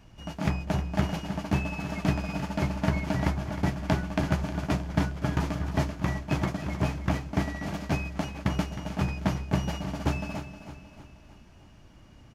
civil war music
music from a civil war reenactment
civil, drums, flute, music, war